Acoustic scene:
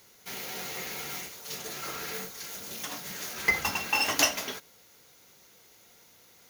kitchen